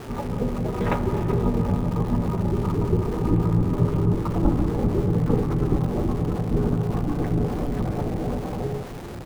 Under Water Echo (Water SFX remixed)
This is a echo version of "Under Water (Water SFX remixed)" and it's without the added deep drain sound in it. Hope this sounds good!